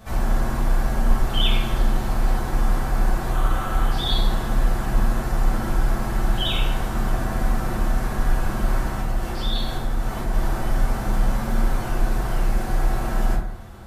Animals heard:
Blue-headed Vireo, Common Yellowthroat